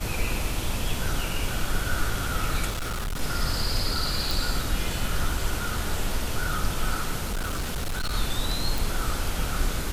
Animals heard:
American Crow, American Robin, Eastern Wood pewee, Pine Warbler, Red-breasted Nuthatch